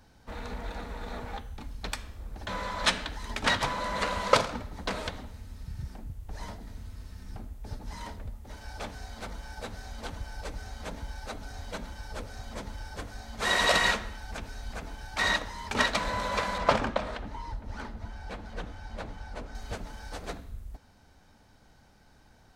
Printer from am PC